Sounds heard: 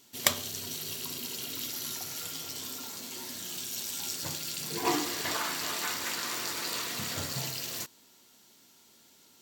light switch, running water, toilet flushing